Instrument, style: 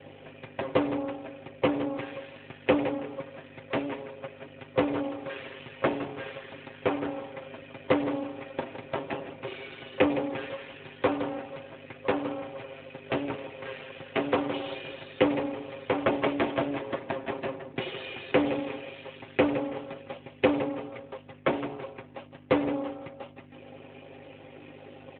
drum kit, rock